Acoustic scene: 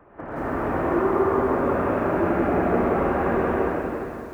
crowded indoor